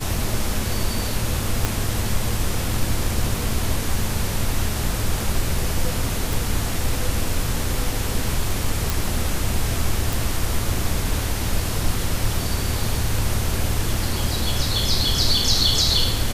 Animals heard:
Black-throated Green Warbler, Ovenbird